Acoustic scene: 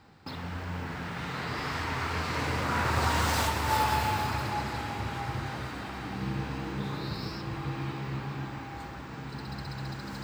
street